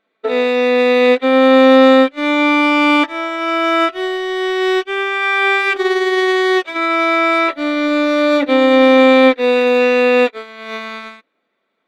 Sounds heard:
bowed string instrument, musical instrument, music